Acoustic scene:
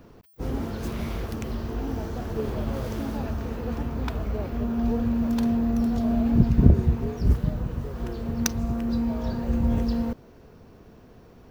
park